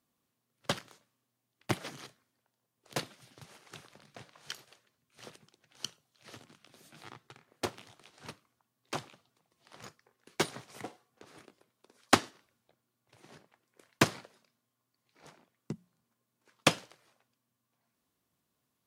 Woman messenger bag purse, drop pickup rummage handle
General foley sounds for a woman's bag
rummage, drop, purse, bag, woman